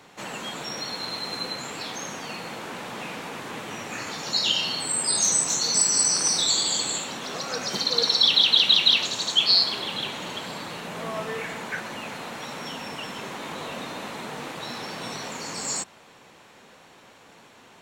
Birdsong hermitage of braid
A recording of birdsong in a secluded area of Edinburgh, Scotland. A heavily wooded area with a burn (stream) running through it. Recorded on an iPhone 5s
birdsong, spring, field-recording, forest, nature, bird